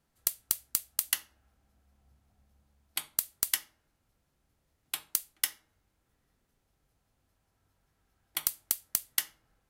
Kitchen gas stove electric igniter
Classic electric igniter of the 70s kitchen gas stove.
gas, electric, ignition, household, kitchen, igniter, stove, discharge